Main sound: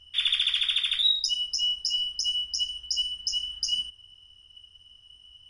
bird chirp